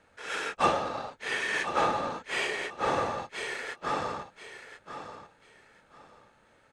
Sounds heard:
breathing, respiratory sounds